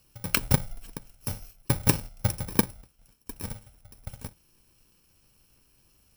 awfulTHEaudio runterfallen combo 01
more things falling on an carpet ground touching an metal chair, taken with AKGc4000b